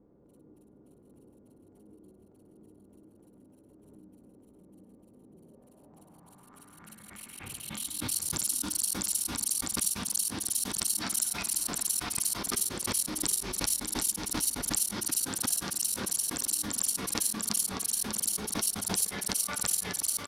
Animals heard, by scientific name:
Platycleis intermedia